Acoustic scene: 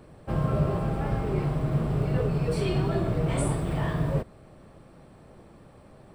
subway